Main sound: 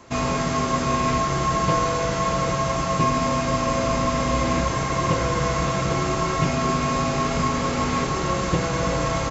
slide rail